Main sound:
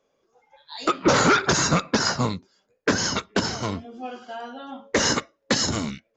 cough